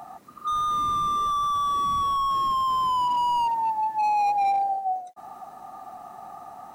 Whistling sound of cat falling from a plane.